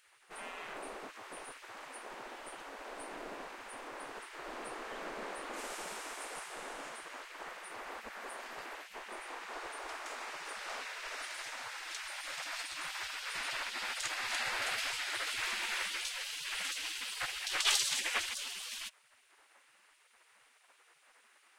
river barge or big truck machinery pass by close metal hit link up
pass, truck, machinery, barge, river